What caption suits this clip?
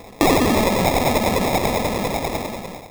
7th fail sound